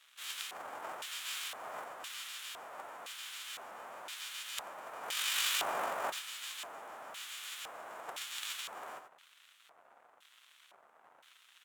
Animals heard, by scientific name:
Saga hellenica